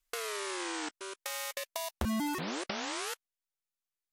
Little soundeffect which reminds of old videogame sounds.
8bit, arcade, frequency, game, machine, robot, shift, synthesizer